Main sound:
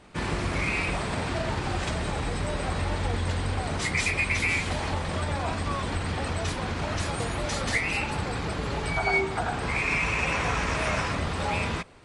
truck